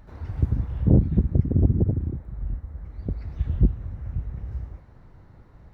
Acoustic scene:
street